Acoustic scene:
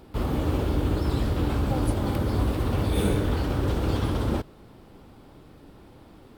subway station